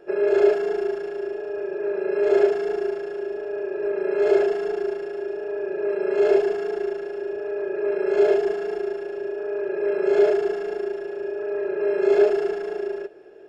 Oscillating electronic machine
Hand created from synths and layering. Enjoy!
alert, alien, electronic, machine, sci-fi, signal, sound-design